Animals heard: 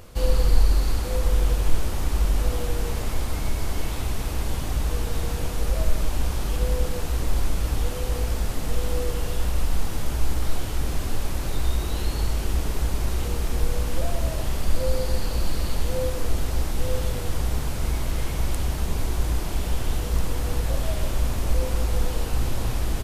Eastern Wood pewee, Mourning Dove, Pine Warbler, Tufted Titmouse